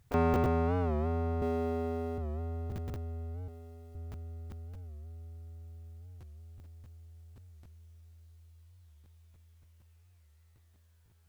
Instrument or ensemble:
fm piano